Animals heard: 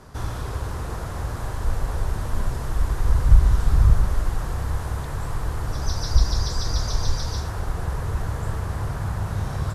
Gray Catbird, Swamp Sparrow, unidentified bird